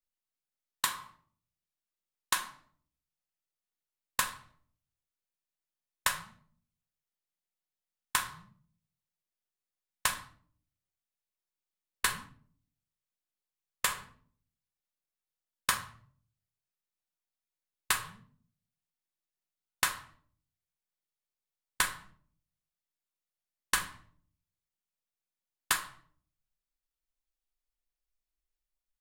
Magnet attracts coins
attracts, coins, impact, magnet, metal, metallic, tin